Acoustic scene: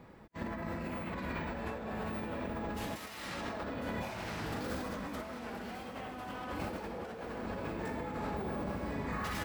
cafe